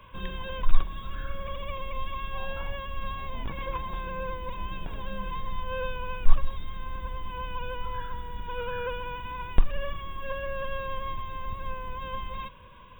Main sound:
mosquito